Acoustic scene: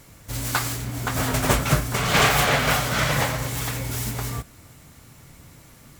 cafe